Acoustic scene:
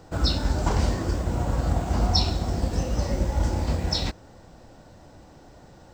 residential area